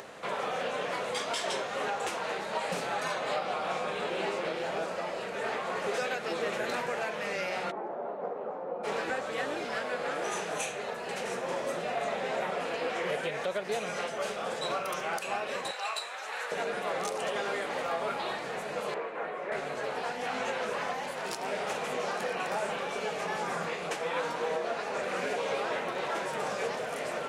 lively bar ambiance, noise of glasses, conversations in Spanish. Olympus LS10 recorder. Cerveceria Santa Barbara, Madrid